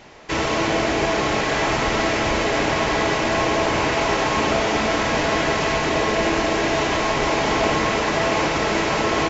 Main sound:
fan